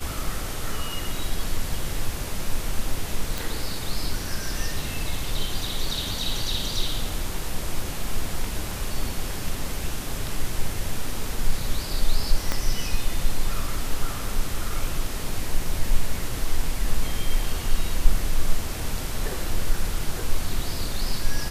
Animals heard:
American Crow, Hermit Thrush, Northern Parula, Ovenbird